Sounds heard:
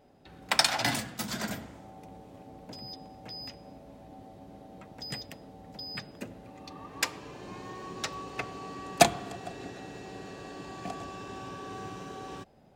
coffee machine